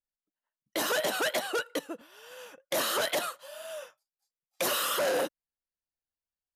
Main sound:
cough